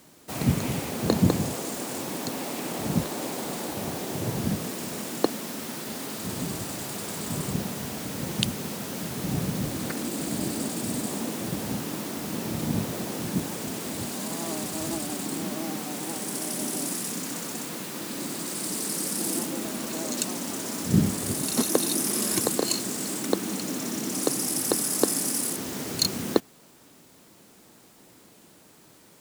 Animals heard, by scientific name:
Chorthippus eisentrauti